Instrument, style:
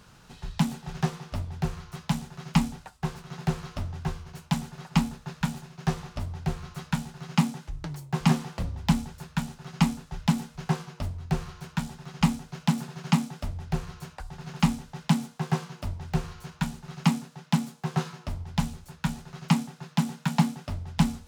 drum kit, neworleans